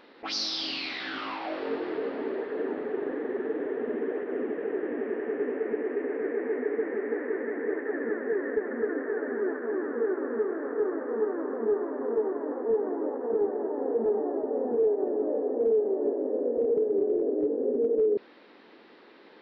Sireny Thing
effect, sound